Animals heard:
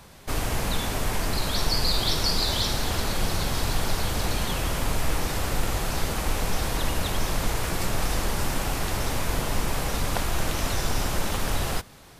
Blue-headed Vireo, Common Yellowthroat, Ovenbird